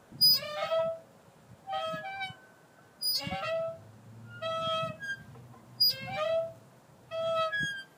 Swing Horn
A playground swing that needs oiling because it sounds like a broken or badly-played horn of some sort.